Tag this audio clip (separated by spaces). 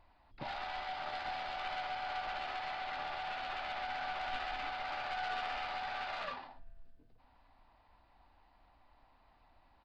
winch electric actuator